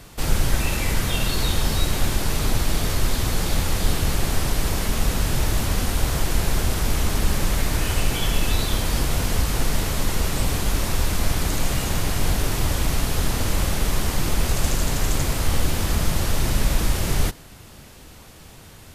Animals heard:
Ovenbird, Swainson's Thrush